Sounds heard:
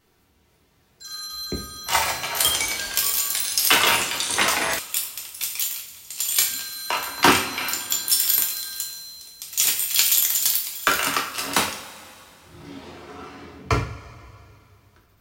keychain, phone ringing, wardrobe drawer open close